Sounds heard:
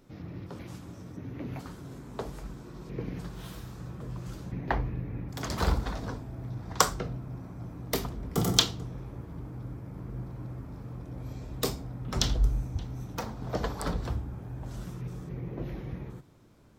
footsteps, window open close